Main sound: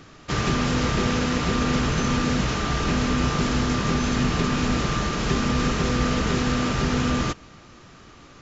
slide rail